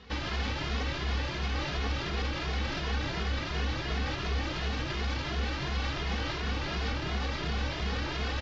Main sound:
fan